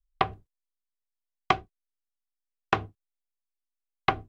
Open Toiletseat
Tested out my new Zoom F8 with a Slate Digital ML-2 Cardiod Smallcondenser-Mic. I decided to record different sounds in my Bathroom. The Room is really small and not good sounding but in the end i really like the results. Cheers Julius
bathroom, clang